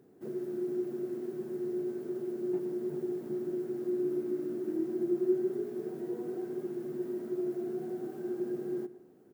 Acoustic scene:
subway